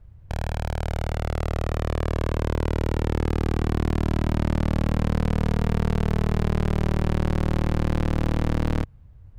Sounds from an analog sound device called 'The Benjolin' a DIY project by Rob Hordijk and Joker Nies. Sometimes recorded in addition with effects coming from a Korg Kaoss Pad.
sound, hardware, circuit, analog, noise, electronic, synth, benjolin